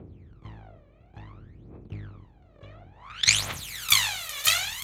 elastic booinnng
Weird sound made with a rubber band
elastic, notes, rubber-band, strange, weird